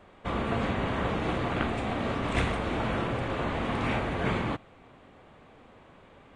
Airport Baggage Conveyor with Background Voices
Luggage being handled via an automatic, mechanized conveyor system to bring baggage to the arrivals. (1:08)
crowded, electric, noisy